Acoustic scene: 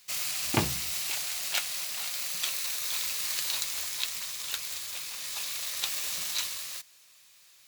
kitchen